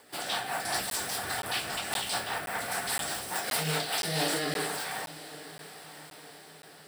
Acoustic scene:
restroom